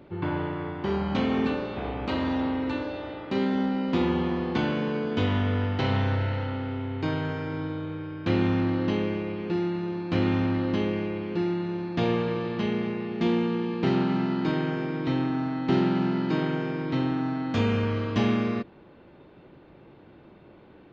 Classical Piano Loop
Tried to made a brief loop that sounded like classical or something, 97 bpm